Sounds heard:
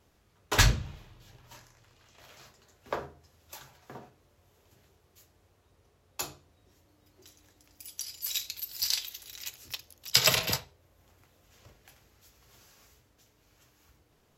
door open close, footsteps, keychain, light switch